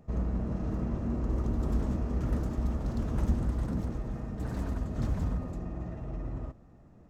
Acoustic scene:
bus